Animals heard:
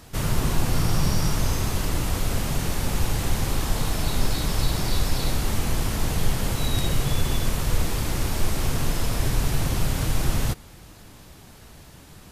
Black-capped Chickadee, Black-throated Green Warbler, Ovenbird